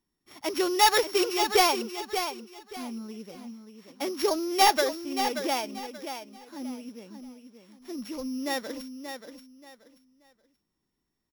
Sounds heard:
yell, shout, human voice